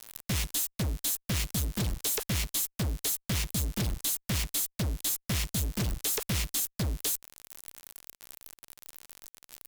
Simple 4 bar loop with a house feeling to it